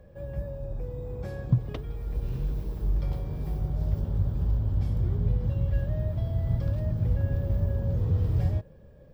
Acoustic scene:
car